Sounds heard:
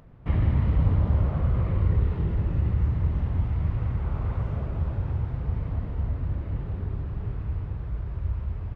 aircraft, vehicle